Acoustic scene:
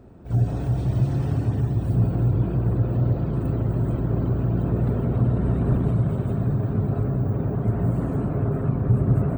car